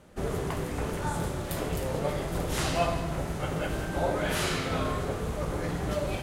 Inside Store 2
A recording of inside a store at night.
field-recording, inside, night, people, store